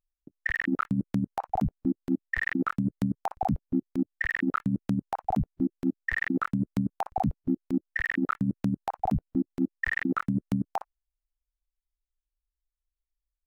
qqq-loop-128bpm
Created with FL Studio's "Gross Beat" plugin. Sounds good on a 4/4 beat, kinda circusy. 128 bpm.
128bpm, beeps, circus, gated, loop, synth